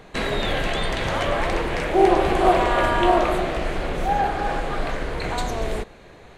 Ambi - Student basketball games Texas-Texas State i stadium Austi - Commercial, bad plays Herbie Hancock, game - binaural stereo recording DPA4060 NAGRA SD - 2011 12 10
DPA, 4060, stadium, Frank, Ambi, basketball, ambiance, NAGRA-SD, binaural, public, Austin, Erwin, Center